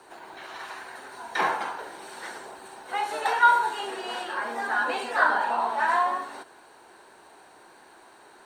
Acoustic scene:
cafe